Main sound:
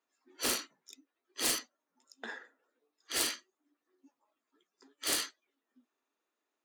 sniff